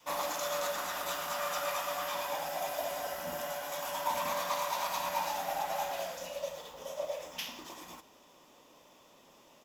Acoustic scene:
restroom